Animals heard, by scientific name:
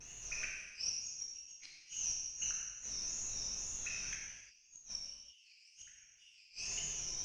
Dendropsophus minutus, Leptodactylus podicipinus